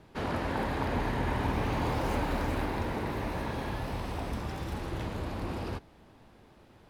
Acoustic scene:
street